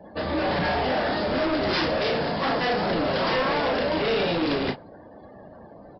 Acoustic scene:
restaurant